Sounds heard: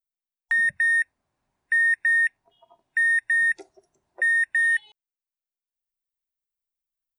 alarm